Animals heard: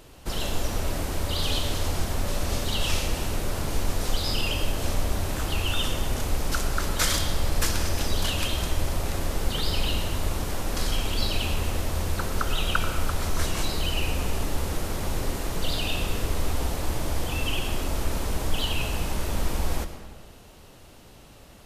Red-eyed Vireo